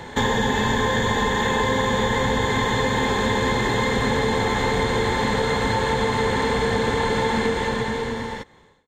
demons-and-angels
Created using Ohmicide feedback generation and ValhallaShimmer reverb